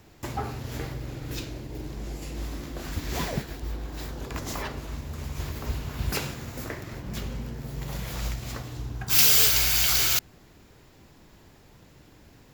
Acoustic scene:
restroom